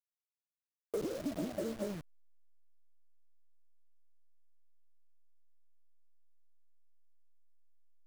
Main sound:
throat clearing